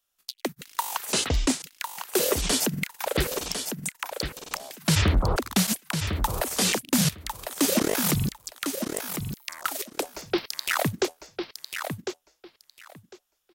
Weird Drum Loop 176bpm
Playing with the pitch on a drum loop, thinking it could be used for drum fills or chopped into percussion. Here's how to make breaks that sound like this (in Ableton) - pick a break, set the warp mode to beats, record the track output to a new track, then play around with the break's pitch knob while recording. In this upload's case I repeated this process for more weirdness.
176bpm, dnb, drum, idm, loop, pitch-shifted, processed, spyre